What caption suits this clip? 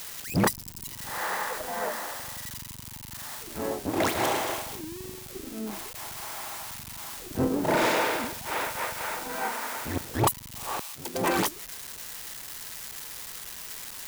starObject Resosplorv
Careless asteroid whispers in the dark (of space).
experimental, space, sfx, synth, resonant, sound-effect, sound-design, abstract, atonal, effect, sci-fi, fx